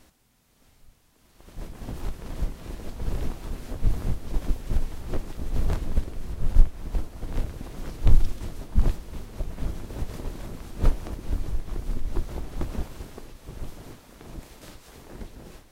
Slow Blanket Shaking
fluff, bed, fabric, pillow, fluffing, blanket, shaking, shake